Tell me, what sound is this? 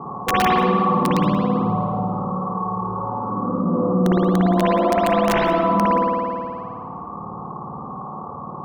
Creepy dream call
a distant distorted voice calling
creepy, scary, voice, call, dream, horror, distorted